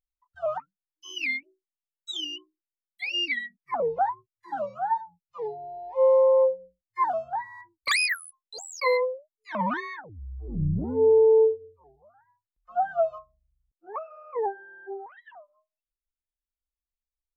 Robot sound fx.
strange, machine, digital, Robot, electronics, noise, electronic, wall-e, sci-fi, mechanical, sound-design, future, fx, weird, artificial